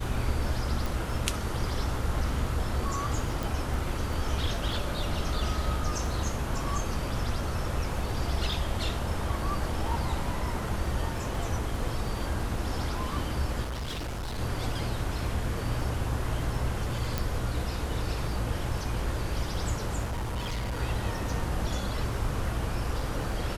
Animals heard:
Orange-fronted Parakeet